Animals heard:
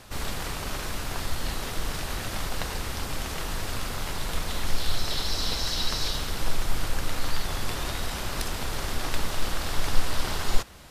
Eastern Wood pewee, Ovenbird